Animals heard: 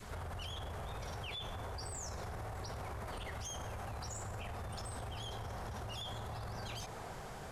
Gray Catbird